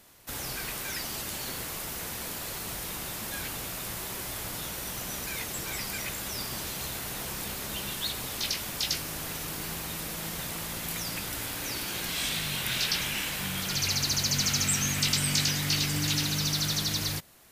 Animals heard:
Gray-backed Camaroptera, Mariqua Sunbird